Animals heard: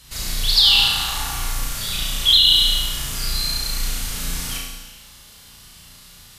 Black-throated Green Warbler, Blue-headed Vireo, Broad-winged Hawk, Hairy Woodpecker, Red-eyed Vireo